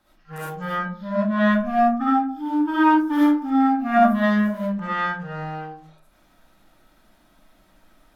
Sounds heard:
wind instrument and woodwind instrument, musical instrument, music